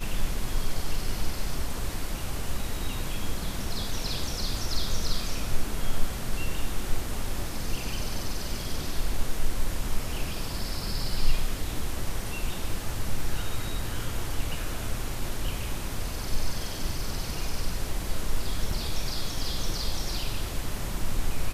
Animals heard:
American Crow, Black-capped Chickadee, Chipping Sparrow, Ovenbird, Pine Warbler, Red-eyed Vireo